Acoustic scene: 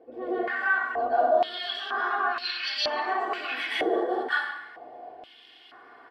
cafe